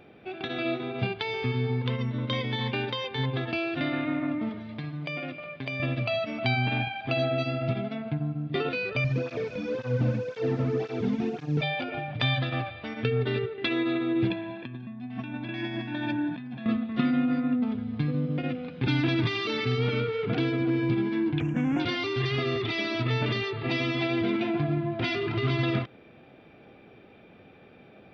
Dm Improvisation LooP
This is improvisation, record by guitar rig, whith using guitar pedals effects: tremolo, reverberation, overdrive. Improvisation played on loop-rhyphm, syncopation, seventh chords. I don know what the temp heare. This record made by spontaneously:)
looks like at jazz music:)
chord, electric, experimental, guitar, Improvisation, jazz, loop, overdrive, power-chord, reverberation, riff, rock, solo, syncopation, tremolo